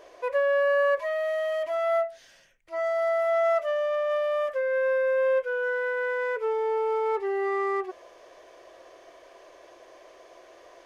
Flute - E natural minor - bad-tempo-staccato
Part of the Good-sounds dataset of monophonic instrumental sounds.
instrument::flute
note::E
good-sounds-id::7013
mode::natural minor
Intentionally played as an example of bad-tempo-staccato